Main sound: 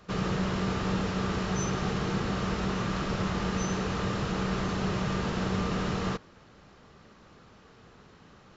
pump